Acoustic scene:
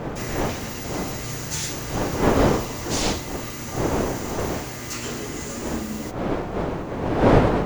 elevator